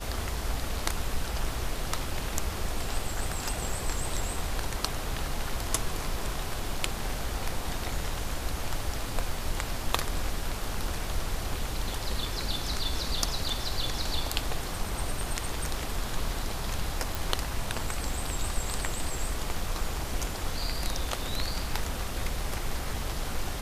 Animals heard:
Black-and-white Warbler, Eastern Wood pewee, Ovenbird